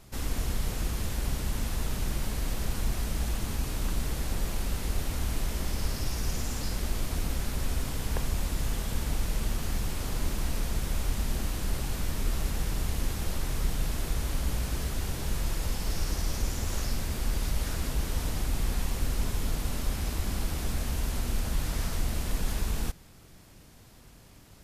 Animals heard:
Northern Parula